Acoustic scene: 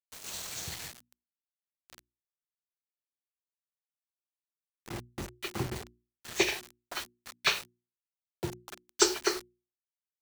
kitchen